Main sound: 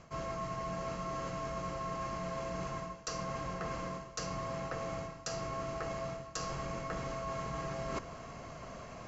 valve